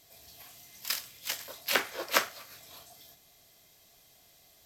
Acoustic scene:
kitchen